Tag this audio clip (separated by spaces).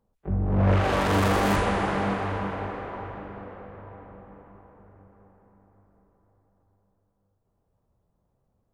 cinematic dark dramatic film movie scary sci-fi sfx sound-design synth